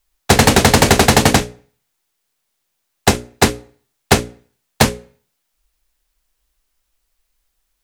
Dry Assault Rifle Automatic
Dry sound left without reverb. Made in ableton live by layering samples together and minor processing.
assault, gun, rifle, shoot, waeapon